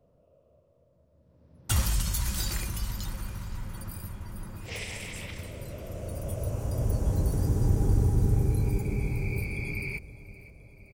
ghost out of mirror
a ghost comes out of a mirror, for a stage production I'm working on.
klankbeeld's "horror ghost 38" and "horror ghost 39"
wolfsinger's "weirdbreath"
and themfish "glass house2" (which in turn is a combination of Alcove Audio's "BobKessler-Break Glass", schluppipuppie's "tsch - 02", "Glass Break" 1 through 5 from RHumphries "glass pack", gezortenplotz's "magic_mirror_crash", and HerbertBoland's "CinematicBoomNorm")
the sounds were edited with Audacity
spooky, drama, horror